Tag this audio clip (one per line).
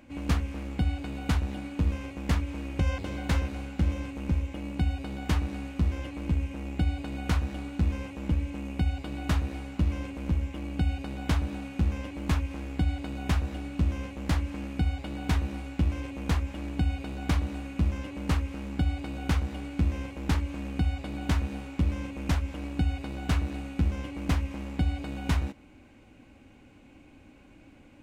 acid
house
loop
bounce
rave
club
techno
original
electro
minimal
trance
Electronic
voice
bass
kick